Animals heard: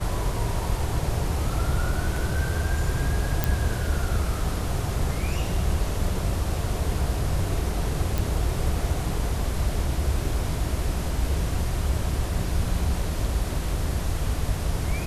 Great Crested Flycatcher